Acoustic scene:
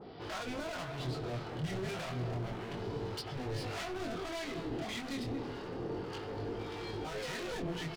car